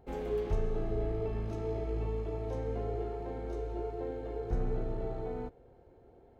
Dark loops 202 piano Remix (By: Josefpres)
Remixed tracks:
Remix Track: 1
Genre: Horror
horror, loop, remix